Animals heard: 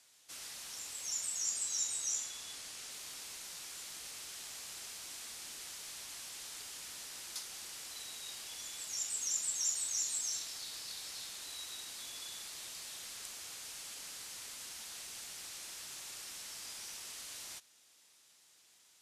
Black-and-white Warbler, Black-capped Chickadee, Black-throated Green Warbler, Ovenbird